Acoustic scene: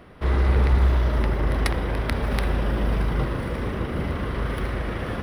residential area